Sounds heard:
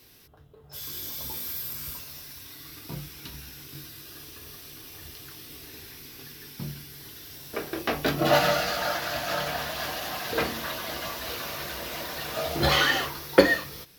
running water, toilet flushing